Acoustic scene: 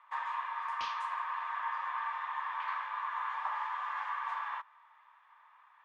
restroom